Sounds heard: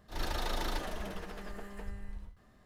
engine, car, vehicle, motor vehicle (road)